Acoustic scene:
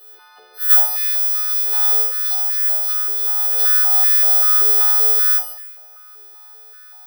kitchen